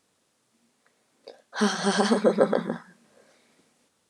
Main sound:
laughter